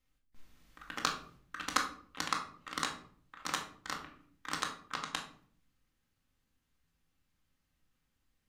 Tapping on wooden desk with fingernails
drumming, nails, scratching, fingernails, tapping, OWI, rhythm, wooden